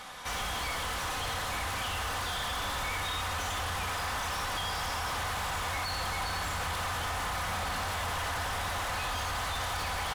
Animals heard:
Gray Catbird